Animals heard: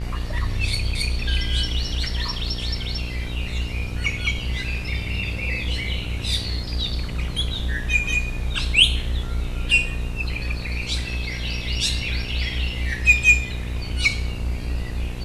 Hawaii Amakihi, Iiwi, Red-billed Leiothrix